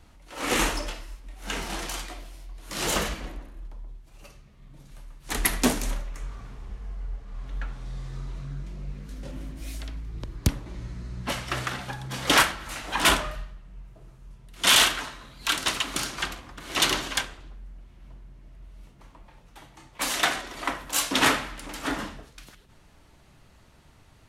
Me opening and closing wooden blinds. Recorded with an iPhone mic.